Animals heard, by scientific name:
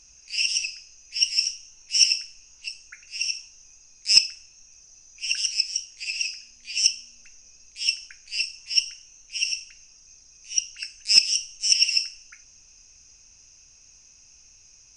Dendropsophus minutus, Leptodactylus podicipinus